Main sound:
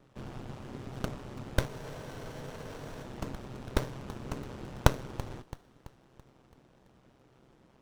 valve